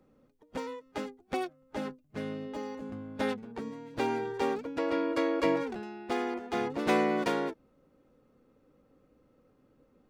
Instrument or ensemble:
acoustic guitar